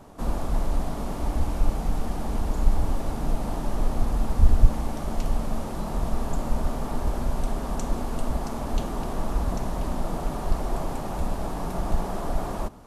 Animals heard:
unidentified bird